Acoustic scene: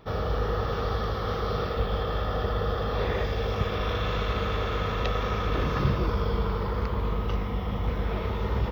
residential area